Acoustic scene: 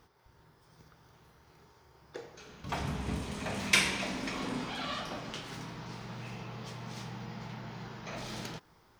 elevator